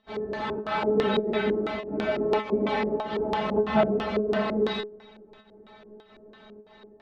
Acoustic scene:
subway station